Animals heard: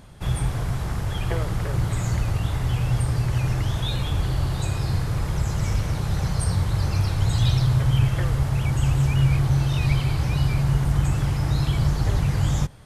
American Robin, Common Yellowthroat, Eastern Towhee, unidentified bird